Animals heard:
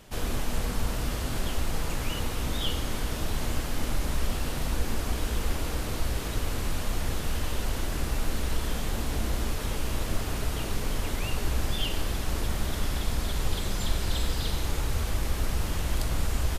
Blackburnian Warbler, Ovenbird, Scarlet Tanager